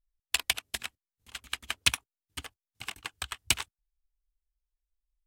Keyboard Typing 001
Typing of a PC keyboard